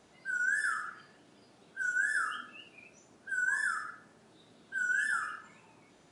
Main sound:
bird chirp